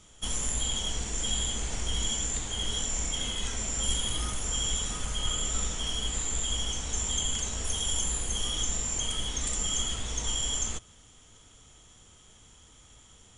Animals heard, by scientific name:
Physalaemus albonotatus